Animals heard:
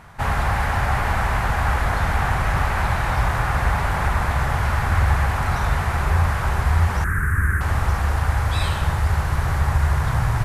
Yellow-bellied Sapsucker